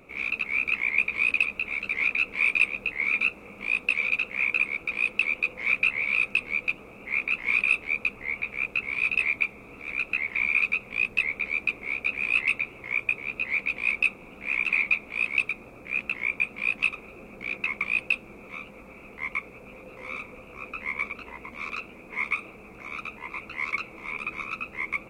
sherman frogs 06 04mar2010
Recorded March 4th, 2010, just after sunset.
frogs, california, sherman-island, ambient